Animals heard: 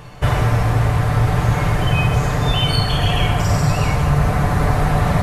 American Robin, Wood Thrush